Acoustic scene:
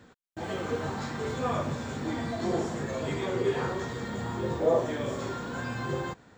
cafe